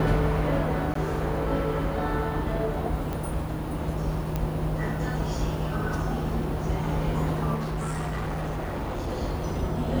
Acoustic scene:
subway station